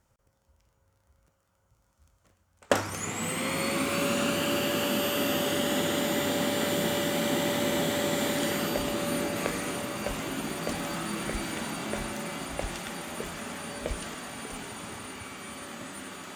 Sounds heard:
footsteps, vacuum cleaner